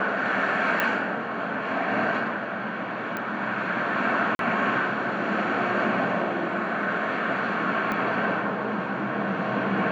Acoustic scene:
street